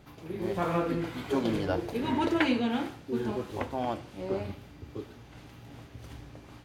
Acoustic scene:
restaurant